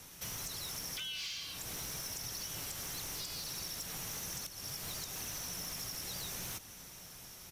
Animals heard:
Egyptian Goose